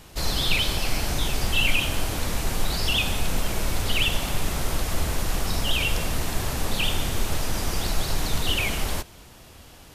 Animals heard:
Black-throated Blue Warbler, Chestnut-sided Warbler, Red-eyed Vireo